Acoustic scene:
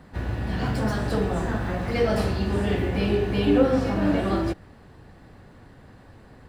cafe